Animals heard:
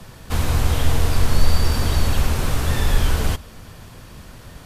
Blue Jay, Broad-winged Hawk, Red-eyed Vireo